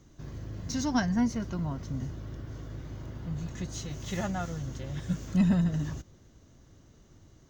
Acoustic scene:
car